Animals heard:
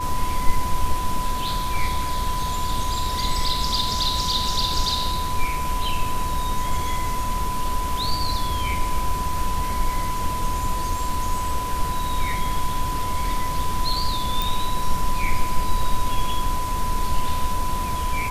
Black-capped Chickadee, Blackburnian Warbler, Eastern Wood pewee, Ovenbird, Veery